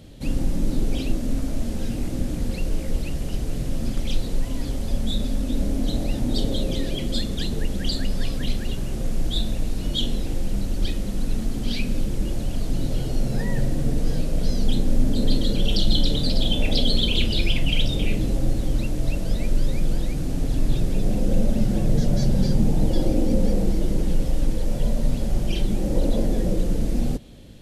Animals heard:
Chinese Hwamei, Hawaii Amakihi, House Finch, Northern Cardinal